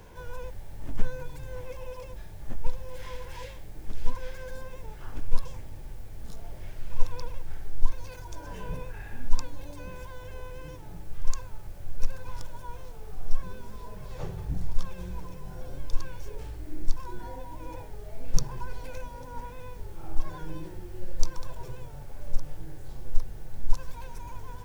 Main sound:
mosquito